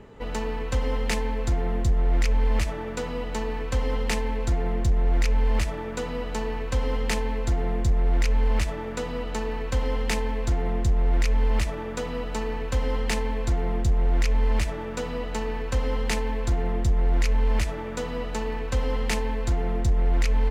Hip-Hop Loop {Confused}
Another simple one! Hope you enjoy! Created on Fl Studio using Nexus, Gross Beat, TheBigBangTheory drum pack. 2/8/15 6:34pm
New, Music, Battle, Hip-Hop, years, Free, Fight, Drum, Loop, Beat, 2015, Fantasy, Kick, Trap, Snare, Confusing